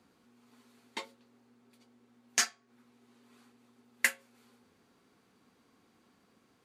Snaps-PastryCase
snapping my fingers inside the small glass pastry case
strange, claustrophobic sharp echo-reverb thing going on here.
fingers, break, snap, weird, foley, reverb, snaps